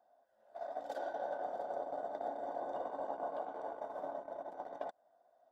My peers and I recorded this in the Learning Audio Booth. We used a plastic hamster wheel and spun it into the mic. We edited the recording separately and mine came out eerie and atmospheric.